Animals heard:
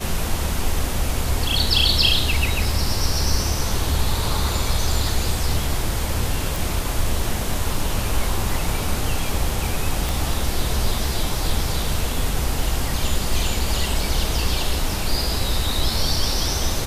American Robin, Black-throated Blue Warbler, Blackburnian Warbler, Chestnut-sided Warbler, Eastern Wood pewee, Mourning Warbler, Ovenbird, Pine Warbler, Unknown